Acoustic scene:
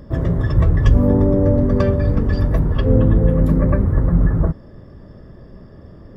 car